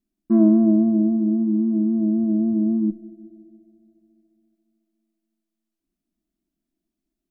another simple pad